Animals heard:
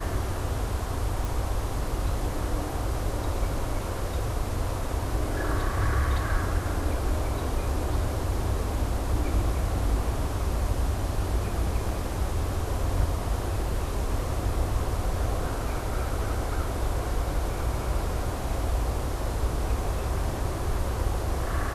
unidentified bird